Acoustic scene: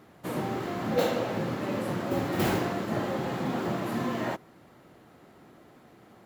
crowded indoor